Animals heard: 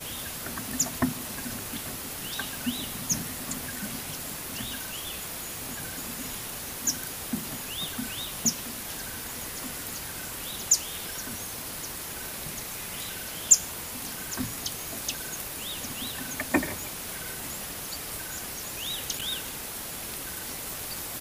Red-backed Scrub-Robin